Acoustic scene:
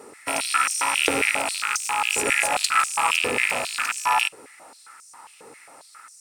car